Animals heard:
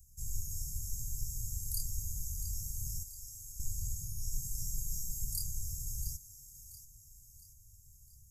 Amazonian Motmot, Rufous-fronted Antthrush